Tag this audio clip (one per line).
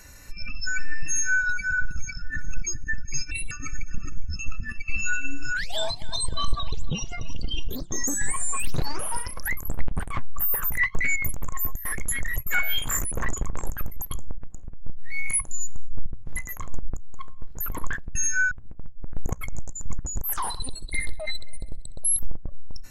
hifrequency
sweeps
skewell